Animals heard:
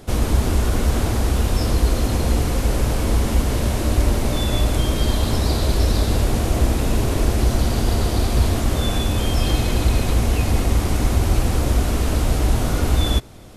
Black-capped Chickadee